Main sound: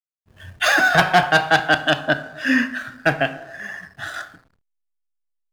laughter